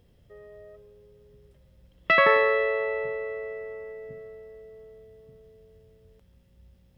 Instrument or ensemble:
electric guitar